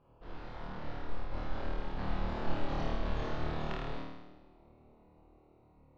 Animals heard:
Blackburnian Warbler